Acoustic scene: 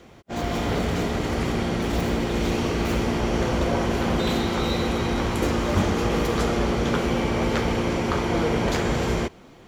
subway station